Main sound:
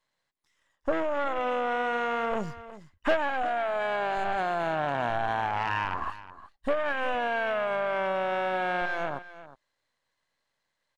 sigh